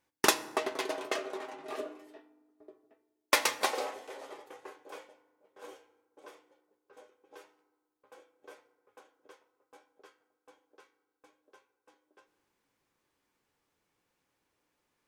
Tin Can 01
A compilation of recordings of a large tin can being handled in a variety of ways.
drop, tin, throw, crush, can